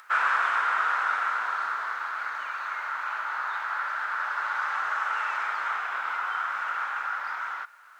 ambience Vienna street Handelskai cars pass by people walk birds
Ambience recording on the street "Handelskai" in Vienna, Austria.
Recorded with the Fostex FR2-LE and the Rode NT-4.
ambience, ambient, atmo, atmosphere, austria, birds, cars, city, field-recording, handelskai, pass-by, people, sterreich, street, traffic, vienna, walk, wien